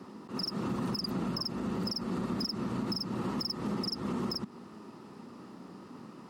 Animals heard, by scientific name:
Acheta domesticus